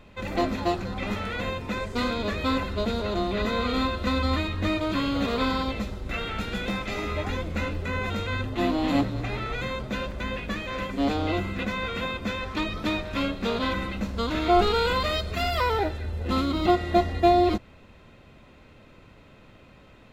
Sax player plays mixture of hit songs at the riverfront of Astana, Jul 16, OMNI mics
Sax player plays mixture of hit songs at the riverfront of Astana city, Kazakhstan, Jul 16, Roland R-26's OMNI mics
Kazakhstan, sax, street, street-musician, ambience, people, crowd, Astana, music, musician